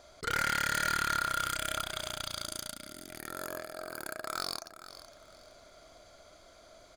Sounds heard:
burping and eructation